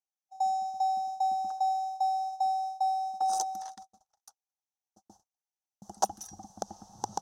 Various Int. Car Noises
Car noises. Dings, windows, door open close
door, close, window, open, car, dink